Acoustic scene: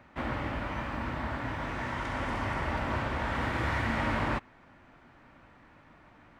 street